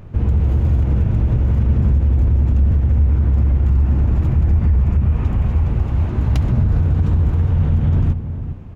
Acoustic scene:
car